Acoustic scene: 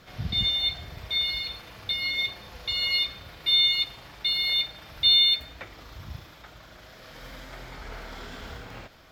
residential area